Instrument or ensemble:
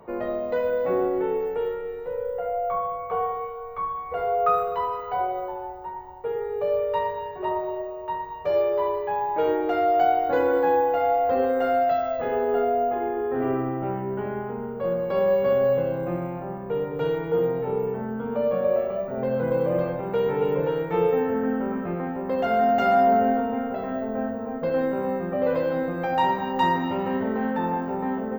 solo piano